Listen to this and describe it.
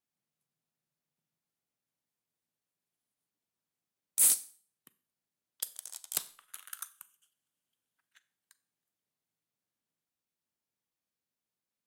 Opening a soda can
soda-tab, opening-soda-can, pop-a-top